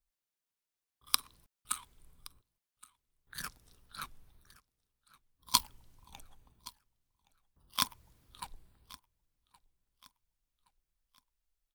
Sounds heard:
chewing and mastication